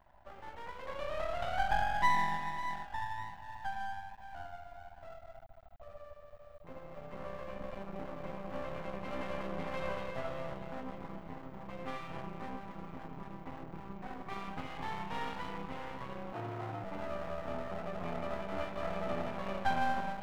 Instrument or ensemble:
solo piano